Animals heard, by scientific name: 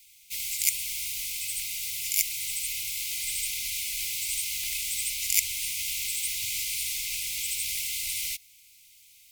Tessellana orina